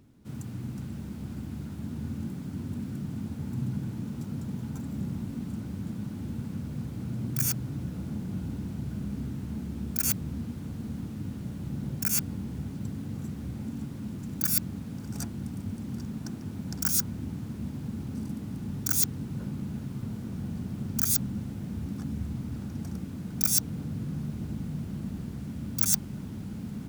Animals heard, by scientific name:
Odontura macphersoni